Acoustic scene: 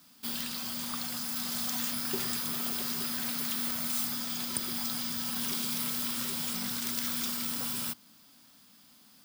restroom